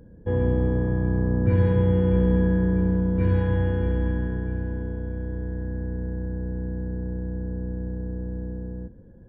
organic metalic ambience
effected guitars provide a deep, slightly melodic soundscape while some overlayed VST synths give a metalic sound. The result is an organic, yet mechanical ambience blend.
It's not exactly the same, but it's the closest I've got ^^
ambient, broken, creepy, dark, ghost, ghostly, hallway, haunted, horror, metalic, organic, scary, sinister, spooky